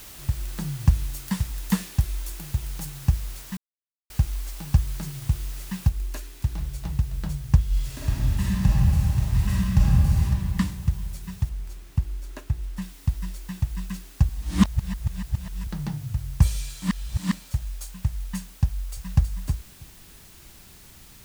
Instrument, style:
drum kit, afrocuban